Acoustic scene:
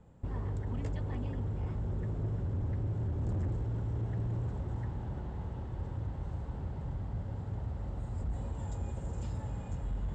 car